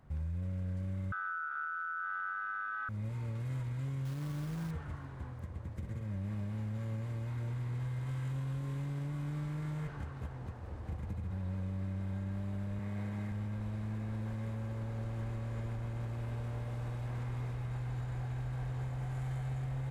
Henkilöauto, ajoa asfaltilla / A car, variable driving on asphalt, Saab 96, a 1966 model
Saab 96, vm 1966. Käynnistys ja vaihtelevan vauhdikasta ajoa mukana asfaltilla, pysähdys, moottori sammuu. Äänitetty ulkoa konepellin päältä. (Saab 96, 2-tahti, 45 hv, 850 cm3).
Äänitetty / Rec: DAT (mic on bonnet)
Paikka/Place: Suomi / Finland / Järvenpää
Aika/Date: 17.10.1995
Auto, Autoilu, Autot, Cars, Field-Recording, Finland, Finnish-Broadcasting-Company, Motoring, Soundfx, Suomi, Tehosteet, Yle, Yleisradio